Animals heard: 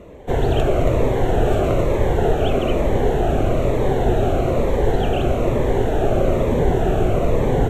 Black-throated Blue Warbler, Red-eyed Vireo